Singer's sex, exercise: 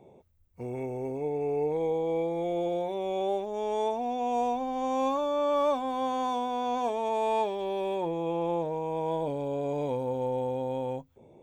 male, scales